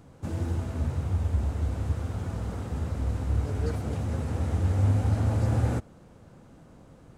ROAD NOISE
asphalt, car-pass, street-noise, highway, street-sfx, road, cars-pass, highway-sound, street-corner, sidwalk